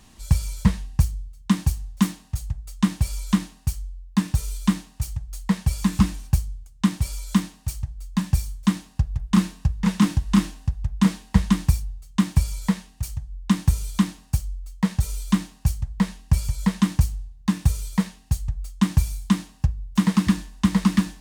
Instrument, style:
drum kit, afrobeat